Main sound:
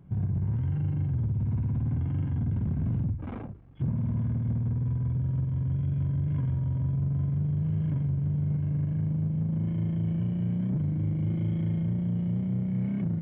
car